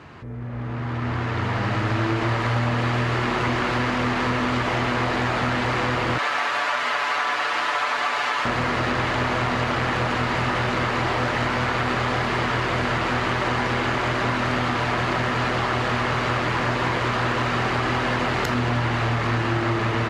A small table fan.
air, fan, machine, wind